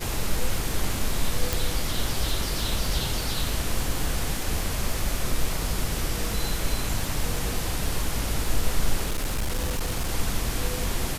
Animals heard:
Black-throated Green Warbler, Mourning Dove, Ovenbird